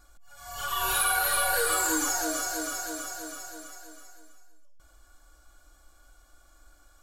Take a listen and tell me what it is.
having a lot of fun with carla rack whysynth amsynth and zynadsubfx stacking and randomizing them